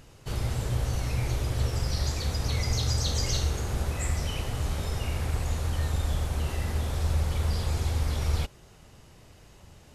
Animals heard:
Gray Catbird, Ovenbird